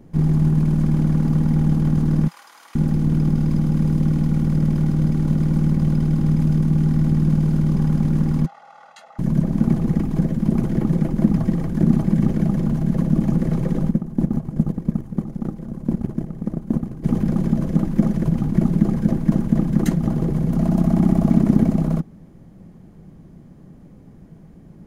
Rumbling AC
Recorded April 16th '10 using a M-audio microtrackII and their provided T-mic.
An air-conditioning unit with a very rough sound to it. In the middle of the recording I turn it off, then turn it to a higher fan speed, which seems to get the motor running more smoothly, then end with it back at it's bubbling and gurgling lowest setting.